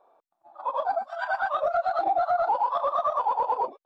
The scream male_Thijs_loud_scream was processed in a home-made convolution-mixer (Max/MSP) where it was mixed with the convolution of it's own sound, but at different times.